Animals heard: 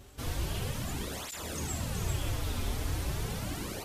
Blackburnian Warbler, Red-eyed Vireo